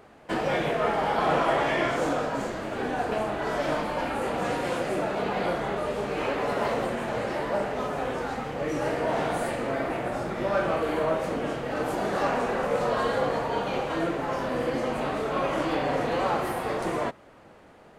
crowd int medium restaurant gallery museum theatre lobby active echo
restaurant, gallery, int, medium, theatre, echo, China, crowd, museum, active, lobby